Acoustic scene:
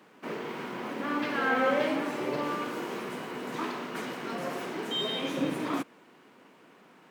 subway station